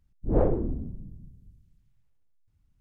Woosh Medium 01
White noise soundeffect from my Wooshes Pack. Useful for motion graphic animations.